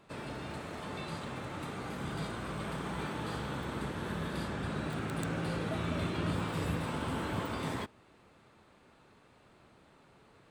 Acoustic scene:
street